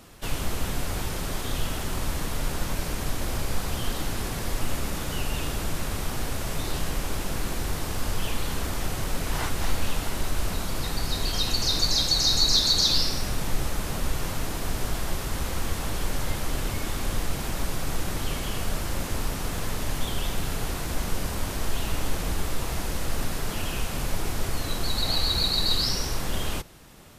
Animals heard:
Black-throated Blue Warbler, Ovenbird, Red-eyed Vireo